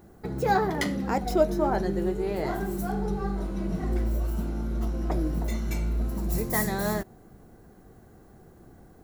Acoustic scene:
restaurant